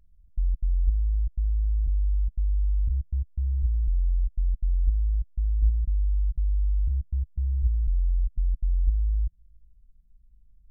zulu 120 F# Test Tone bass1
Roots rasta reggae